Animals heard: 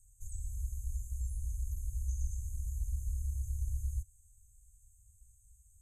Gray Catbird